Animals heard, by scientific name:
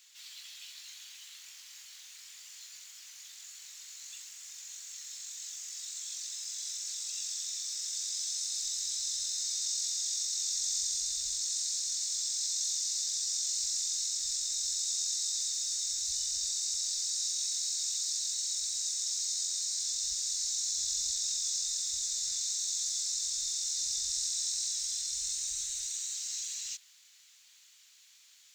Neotibicen lyricen